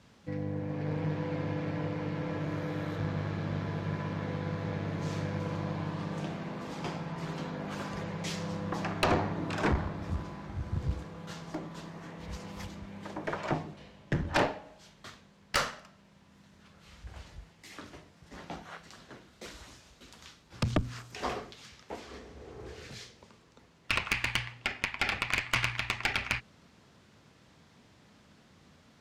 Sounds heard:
door open close, footsteps, keyboard typing, light switch, microwave